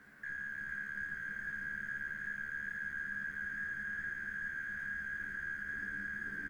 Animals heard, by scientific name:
Gryllotalpa gryllotalpa